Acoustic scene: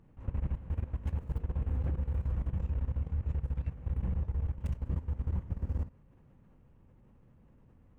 bus